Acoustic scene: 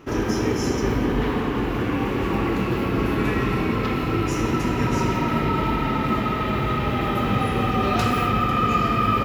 subway station